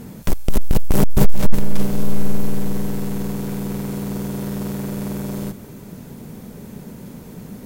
Some interesting noise clipped while recording.